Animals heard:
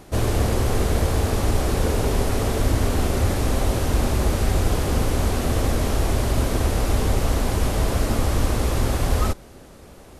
Canada Goose